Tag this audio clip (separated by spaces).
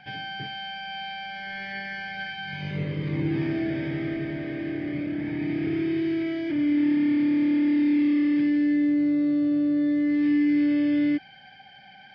guitar feedback